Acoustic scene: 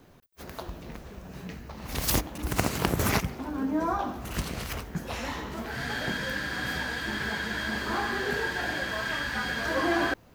crowded indoor